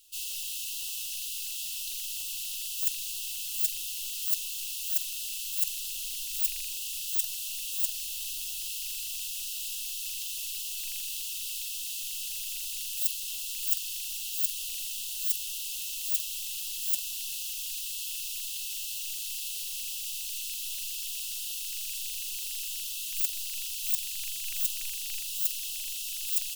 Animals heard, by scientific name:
Poecilimon elegans